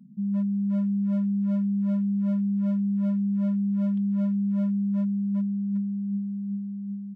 Generate Tone (200 Hz) waveform Sine. Fade in. Fade out.Change frequency (2.6 Hz) and add resonance (7). Standardize everything